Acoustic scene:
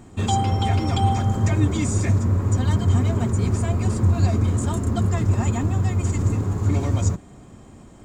car